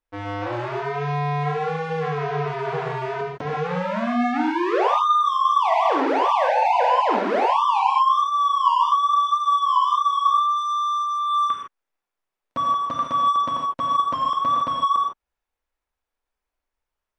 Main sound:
beep or bleep